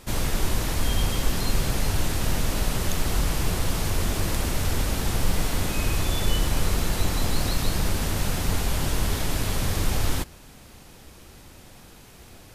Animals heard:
Hermit Thrush, Yellow-rumped Warbler